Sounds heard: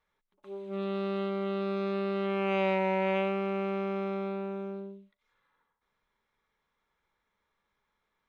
wind instrument and woodwind instrument, musical instrument, music